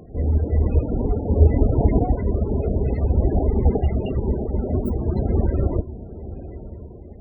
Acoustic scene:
bus